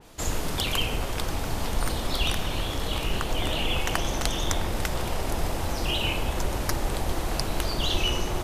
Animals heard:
Black-capped Chickadee, Red-eyed Vireo, Rose-breasted Grosbeak